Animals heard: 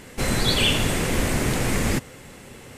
Black-capped Chickadee, Eastern Chipmunk, Red-eyed Vireo